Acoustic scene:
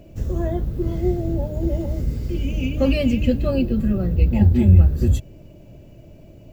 car